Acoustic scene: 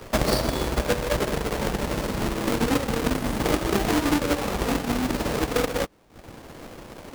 subway station